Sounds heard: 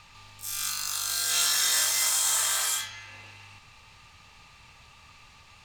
sawing, tools